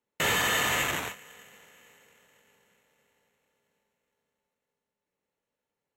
short burst sound
digital, harsh